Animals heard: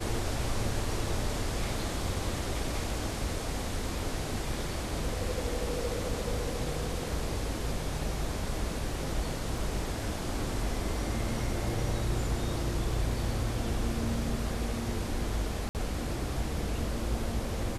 Song Sparrow